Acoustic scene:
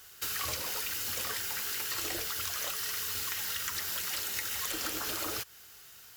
kitchen